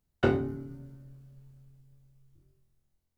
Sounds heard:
piano, keyboard (musical), musical instrument, music